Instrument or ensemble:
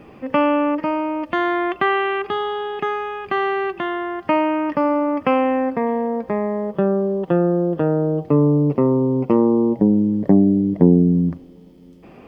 electric guitar